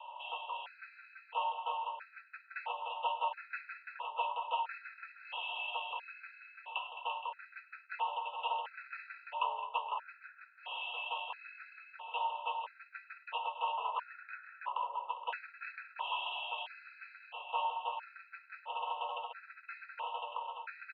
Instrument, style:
drum kit, latin